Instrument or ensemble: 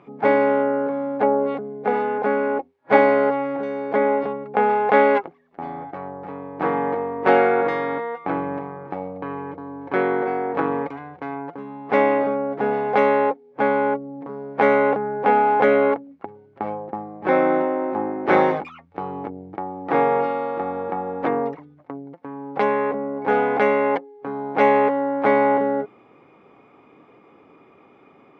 acoustic guitar